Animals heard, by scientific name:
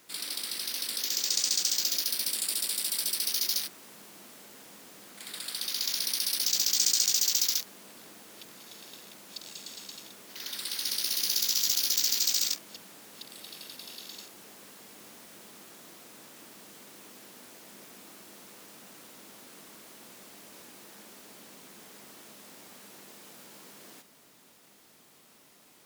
Chorthippus biguttulus